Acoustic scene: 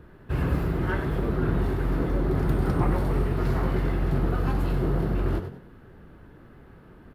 subway